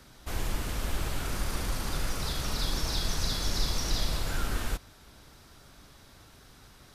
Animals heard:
American Crow, Ovenbird